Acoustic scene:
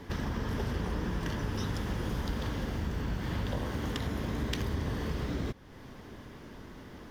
residential area